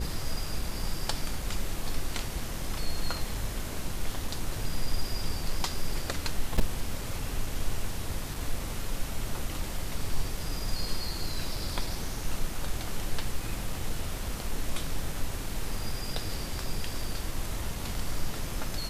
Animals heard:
Black-throated Blue Warbler, Black-throated Green Warbler, Dark-eyed Junco, Swainson's Thrush